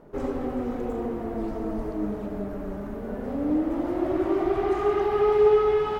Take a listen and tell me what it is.
Air Raid Siren Test
warning, Saint-Petersburg, emergency, air-raid, defense, field-recording, siren, civil-defense, Russia